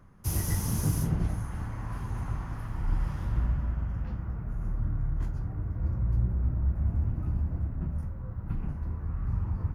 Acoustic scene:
bus